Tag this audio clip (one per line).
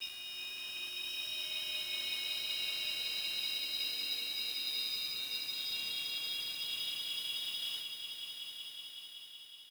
horse
Dog
electric
pizza
EL
sound
King